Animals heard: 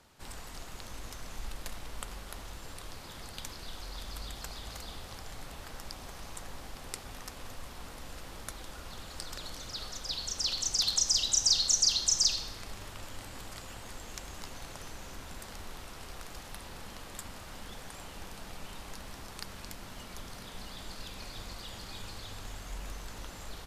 Black-and-white Warbler, Ovenbird